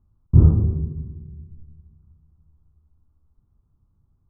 Scrap Tom 1
Tom made of metal scraps.
tom, metallic, junk, drum, scrap, toms